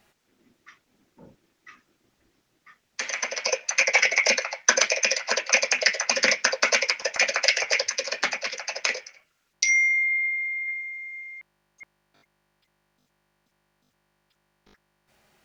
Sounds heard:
keyboard typing, phone ringing